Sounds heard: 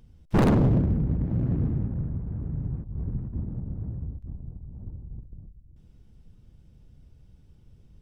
thunder, thunderstorm